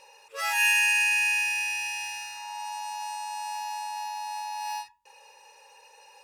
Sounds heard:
harmonica, musical instrument, music